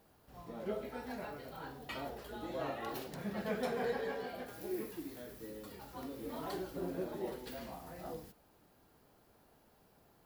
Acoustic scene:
crowded indoor